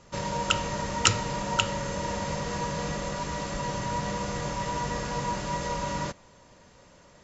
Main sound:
valve